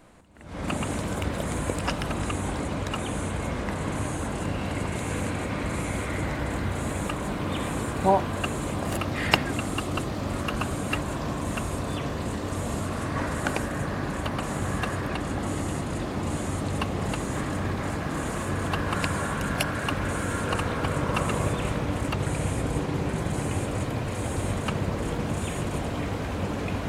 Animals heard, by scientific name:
Atrapsalta corticina